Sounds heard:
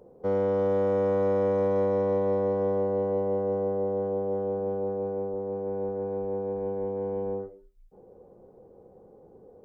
wind instrument and woodwind instrument, musical instrument, music